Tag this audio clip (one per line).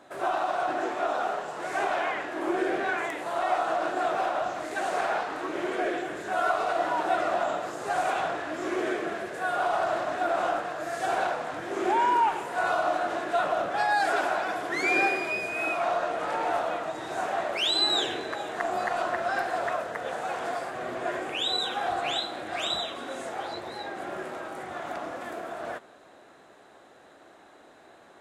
arab
crowd
field-recording
Protest
spring